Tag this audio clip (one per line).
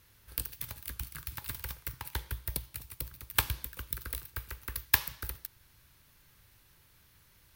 boss
business
clicking
computer
corporate
hacking
keyboard
keys
keytype
laptop
mac
office
typing
work
writing